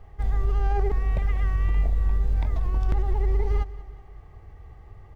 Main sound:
mosquito